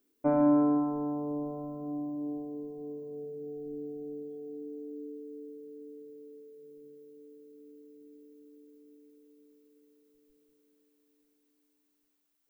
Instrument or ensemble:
folk harp